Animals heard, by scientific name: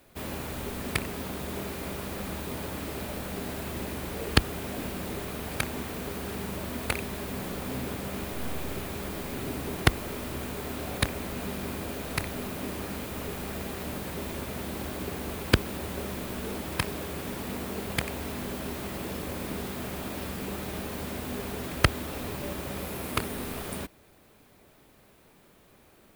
Poecilimon hamatus